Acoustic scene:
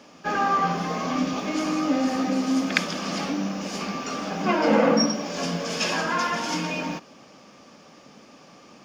cafe